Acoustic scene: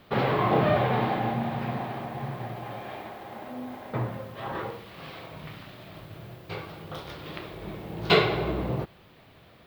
elevator